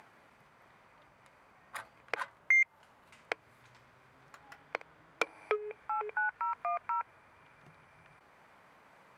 20141119 barrier H2nextXY
Sound Description: pushing button sound, dialing a phone number
Recording Device: Zoom H2next with xy-capsule
Location: Universität zu Köln, Humanwissenschaftliche Fakultät, Danteweg
Lat: 50.934932
Lon: 6.921444
Recorded by: Lia Wang and edited by: Carina Bäcker
This recording was created during the seminar "Gestaltung auditiver Medien" (WS 2014/2015) Intermedia, Bachelor of Arts, University of Cologne.
barrier, cologne, dialing-tone, field-recording, university